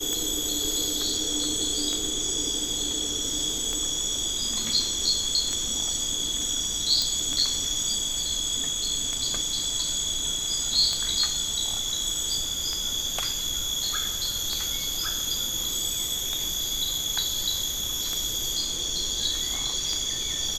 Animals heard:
Black-billed Thrush, Ferruginous Pygmy-Owl